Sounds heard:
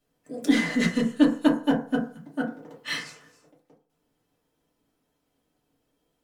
giggle, laughter, human voice